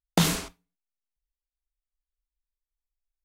snare dnb 1
made by mixing synthesized sounds and self-recorded samples, compressed and EQ'd.